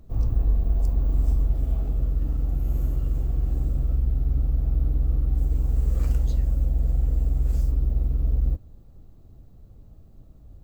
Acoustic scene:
car